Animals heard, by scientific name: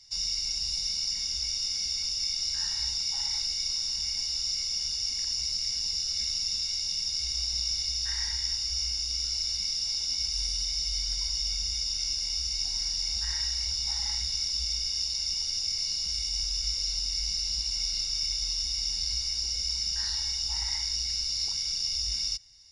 Boana albopunctata